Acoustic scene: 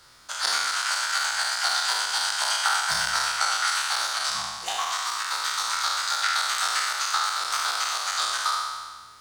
restroom